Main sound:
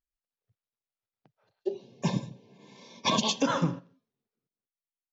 sneeze